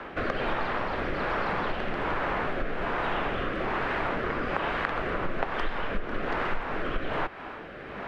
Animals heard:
Ovenbird, Red-eyed Vireo